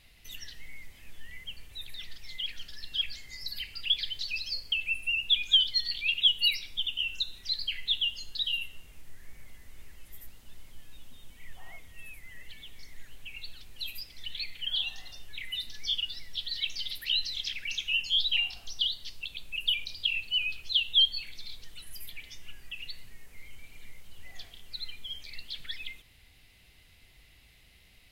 Dawn chorus Tuscany
Recording of birdsong in a Tuscan vineyard at dawn using Edirol R4 recorder and Rode NT4 mic.
birdsong, dawn-chorus, field, italy, recording, tuscany